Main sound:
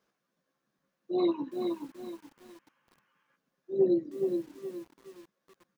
sigh